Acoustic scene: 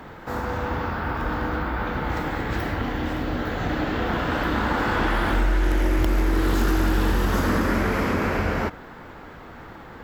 residential area